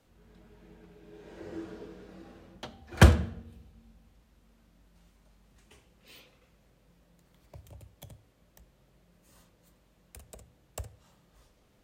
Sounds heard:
keyboard typing, wardrobe drawer open close